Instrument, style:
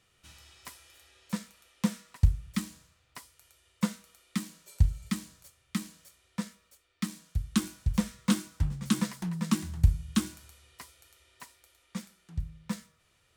drum kit, rock